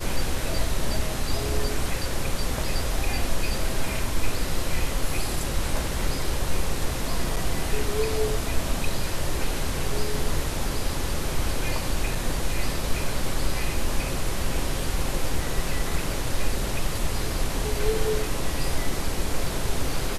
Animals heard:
White-tipped Dove